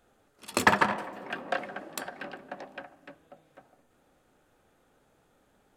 soccer table balls
This file was recorded in campus poblenou of Pompeu Fabra University specifically in the soccer table of the caffetery. The sound was recorded after pressing the balls button.
balls, campus-upf, soccer, table, UPF-CS13